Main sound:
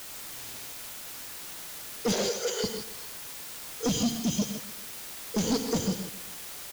cough